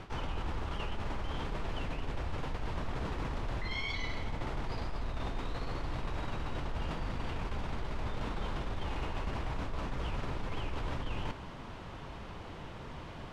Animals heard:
Black-throated Blue Warbler, Blue Jay, Eastern Wood pewee, Scarlet Tanager, Veery, White-throated Sparrow